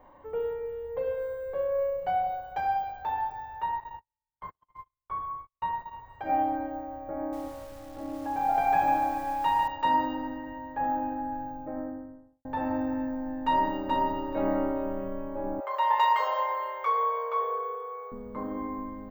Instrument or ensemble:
solo piano